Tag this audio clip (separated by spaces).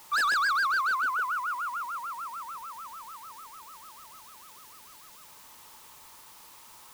frequency-modulation oscillator digital Reason LFO FX